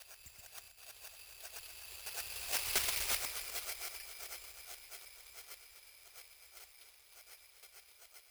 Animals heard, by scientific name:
Platycleis intermedia